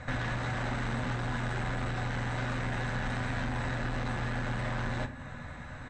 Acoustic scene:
elevator